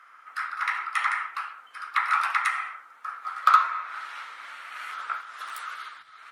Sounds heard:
footsteps, keyboard typing